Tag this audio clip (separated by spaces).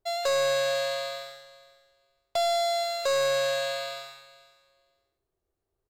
1 door chime